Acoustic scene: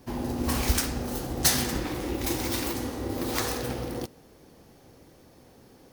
elevator